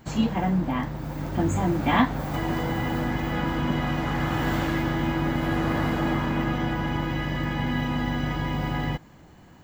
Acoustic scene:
bus